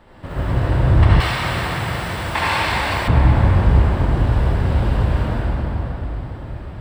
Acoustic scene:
street